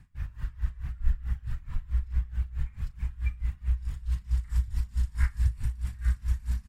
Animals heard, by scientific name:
Chorthippus biguttulus